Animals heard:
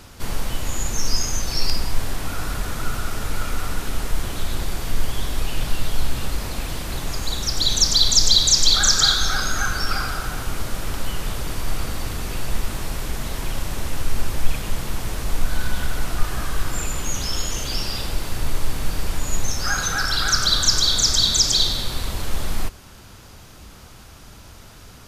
American Crow, Brown Creeper, Dark-eyed Junco, Ovenbird, Purple Finch, Scarlet Tanager